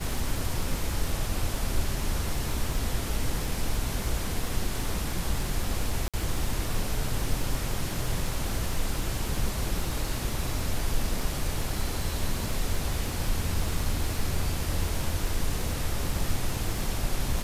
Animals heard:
Winter Wren